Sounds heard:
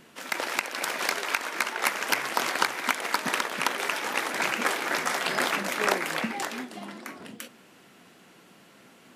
applause, human group actions